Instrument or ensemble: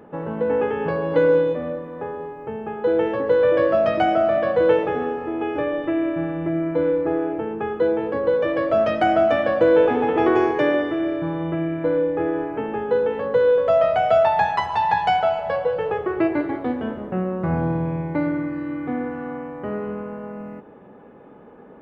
solo piano